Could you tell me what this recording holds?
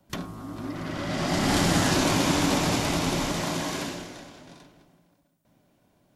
Séchoir mains Laura BEGUET M1 Scénar
This sound is the noise of an hand-drier, recorded in the university's bathroom, with just an effect of dissolve closure.
C'est un son continu complexe.
1)Masse:
Son seul complexe;
2)timbre harmonique:
Son terne, sourd.
3)Grain rugueux.
4)Allure:
Pas de vibrato.
5)Dynamique:
Attaque douce et graduelle.
6)Profil mélodique:
Variation serpentine.
hand-drier, hygiene, maintenance, Audacity